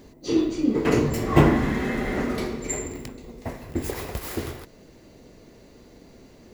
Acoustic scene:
elevator